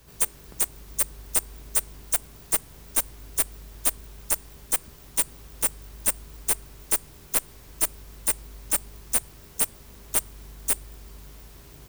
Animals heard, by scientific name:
Eupholidoptera smyrnensis